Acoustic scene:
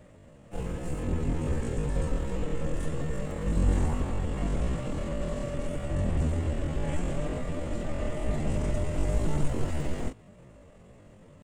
subway